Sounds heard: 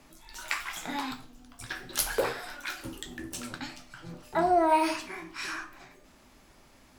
bathtub (filling or washing), child speech and kid speaking, speech, human voice, domestic sounds and home sounds